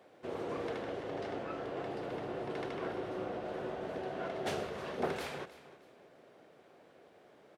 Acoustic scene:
bus